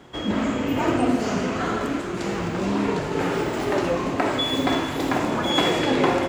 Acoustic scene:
subway station